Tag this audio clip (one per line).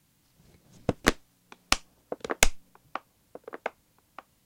box
case
closing
gun